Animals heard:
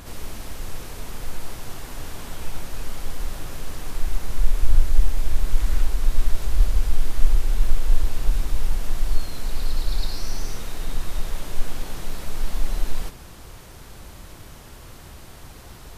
Black-throated Blue Warbler, Winter Wren